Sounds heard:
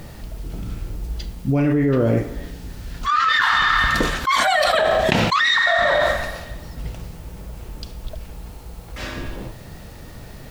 screaming, human voice